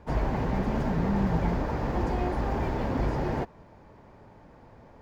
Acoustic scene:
car